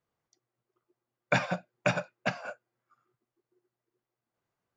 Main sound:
cough